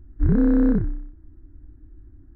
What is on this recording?
PPG 018 Acidic Bleep Tone C1
This sample is part of the "PPG
MULTISAMPLE 018 Acidic Bleep Tone" sample pack. It make me think of a
vocoded lead and/or bass sound with quite some resonance on the filter.
In the sample pack there are 16 samples evenly spread across 5 octaves
(C1 till C6). The note in the sample name (C, E or G#) does indicate
the pitch of the sound but the key on my keyboard. The sound was
created on the Waldorf PPG VSTi. After that normalising and fades where applied within Cubase SX & Wavelab.
bass, lead, ppg, vocoded, multisample